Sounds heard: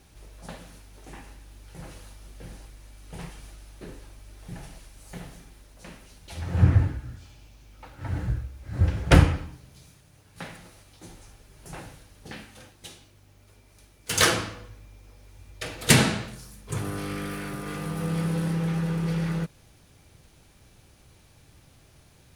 footsteps, microwave, wardrobe drawer open close